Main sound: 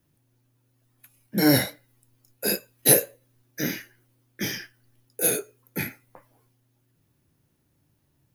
throat clearing